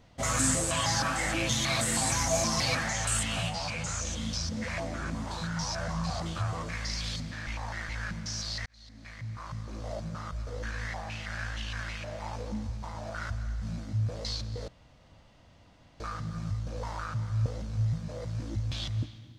Filter Dance
Another spacey sound from my Roland GR-33 Guitar Synth.